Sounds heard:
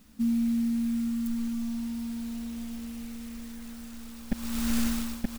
piano, keyboard (musical), musical instrument, music